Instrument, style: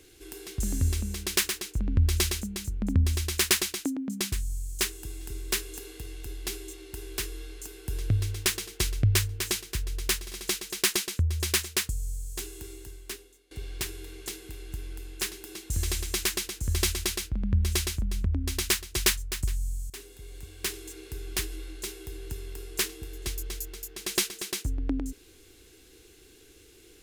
drum kit, latin